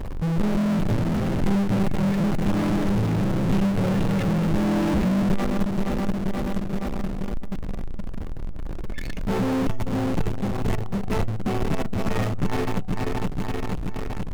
acoustic guitar
guitar, c, chords, acoustic, major, chord, clean